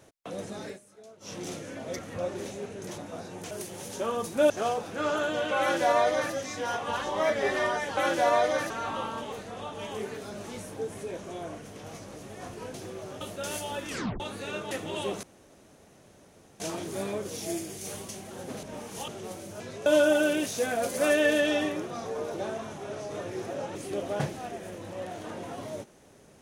This sound recorded by me in Rasht Central Bazaar, some of the sellers from this bazaar really have great talent in singing :)